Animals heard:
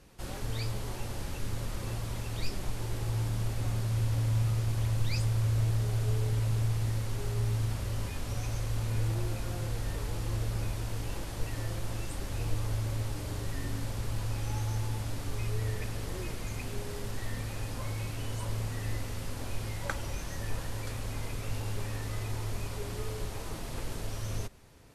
Azara's Spinetail